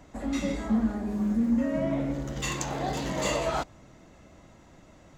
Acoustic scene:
crowded indoor